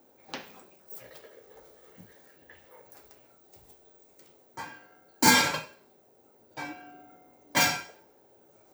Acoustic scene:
kitchen